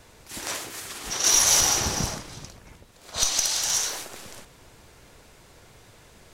Curtains Opening or Closing
I'm opening or closing curtains on a rail. Recorded with Edirol R-1 & Sennheiser ME66.